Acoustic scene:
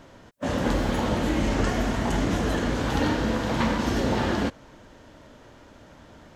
crowded indoor